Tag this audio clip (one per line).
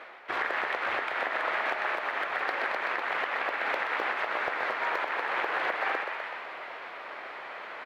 cheering
long
appreciation
whooping
whoop
group
cheer
clapping
audience
concert-hall
applause